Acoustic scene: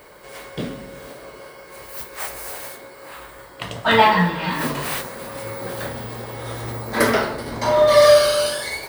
elevator